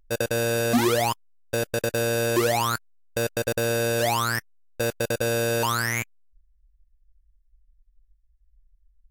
crazy noize toy2
synth, weird, loop, harsh